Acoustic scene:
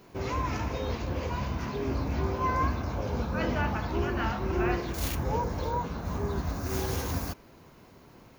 park